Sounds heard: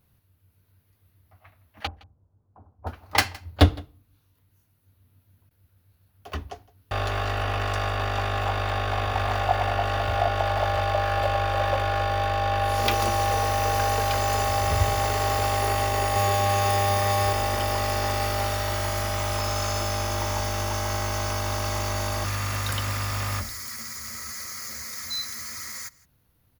coffee machine, running water